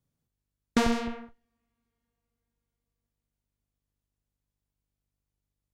seq-sawbass mfb synth - Velo127 - 058 - a#2
A sawbass sound recorded from the mfb synth. Very useful for stepsequencing but not only. Velocity is 127.